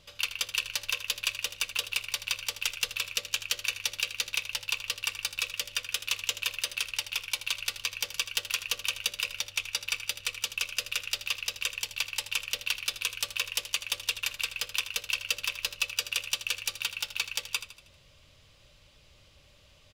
Timer Ticking
A ticking timer built into an electric oven. The ticking is quite fast and has quite a bit of a 'clunk' as it resonates through the panel of the cooker. Could be used as the countdown timer of a bomb.
Recorded using a pair of Lewitt LCT540S microphones into a Zoom F3.
This file will loop smoothly so if you need the sound to last longer, simply paste it after itself or loop it.
counter, 1-10